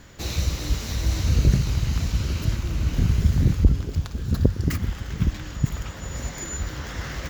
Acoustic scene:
residential area